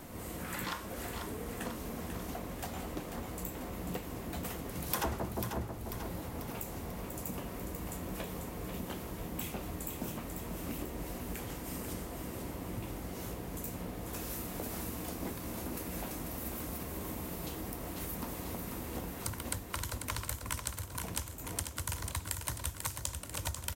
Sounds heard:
door open close, footsteps, keyboard typing